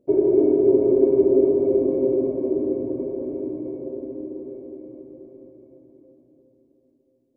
Artillery Drone Burnt Orange
Second set of 4 drones created by convoluting an artillery gunshot with some weird impulse responses.
A shorter drone pulse, very ambient.
Soundscape, Ambient